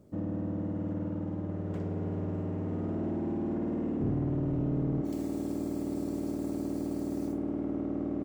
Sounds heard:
running water